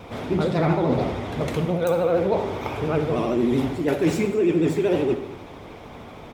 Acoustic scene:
restaurant